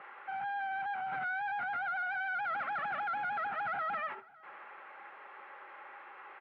Playing the alto sax with vibrato with no mouthpiece, like a brass instrument.